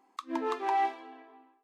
This is a short progression originally used to indicate when a player builds something cheap in an online game. Created in GarageBand and edited in Audacity.